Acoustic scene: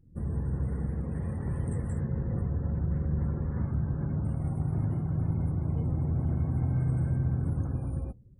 bus